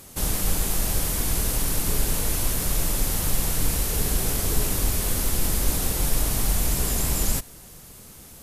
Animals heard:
Black-and-white Warbler